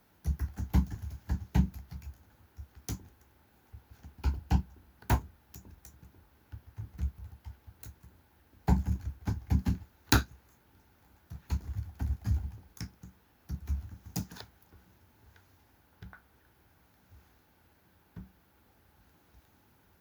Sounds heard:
keyboard typing